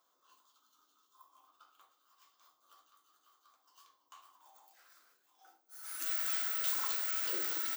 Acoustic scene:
restroom